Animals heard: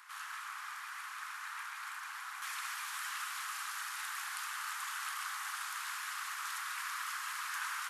Northern Cardinal